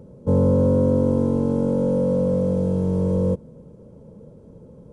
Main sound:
piano